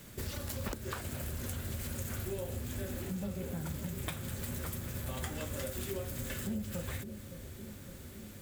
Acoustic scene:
restaurant